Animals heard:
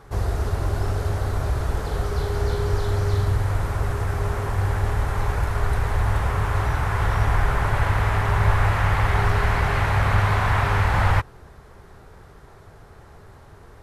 Ovenbird